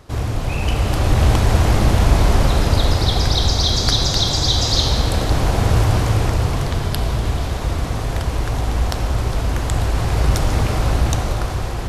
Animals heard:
Ovenbird, unidentified bird